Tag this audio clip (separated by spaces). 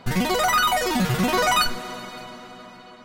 lottery win success